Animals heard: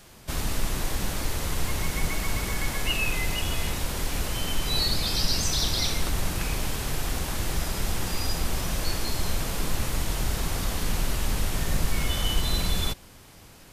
Chestnut-sided Warbler, Hermit Thrush, Pileated Woodpecker